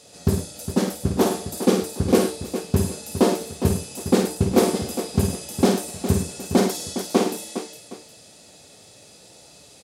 Drums Funk Groove 7 Ride
Funky, groovy drum beat I recorded at home. Ride cymbal is used.
Recorded with Presonus Firebox & Samson C01.